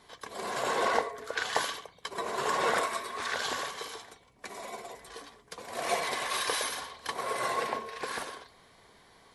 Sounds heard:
engine